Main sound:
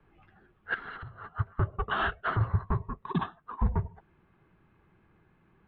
laughter